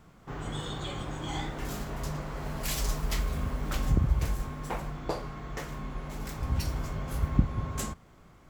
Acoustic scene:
elevator